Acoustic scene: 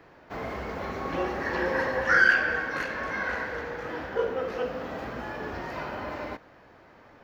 crowded indoor